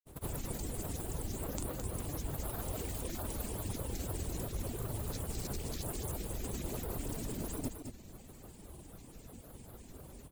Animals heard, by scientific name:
Chorthippus apricarius